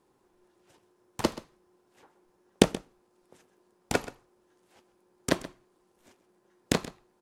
Boot Stomp; soft
A boot lightly stomping on the floor.
boot, foley, stomping, stomp, step, footsteps, steps, foot, foot-steps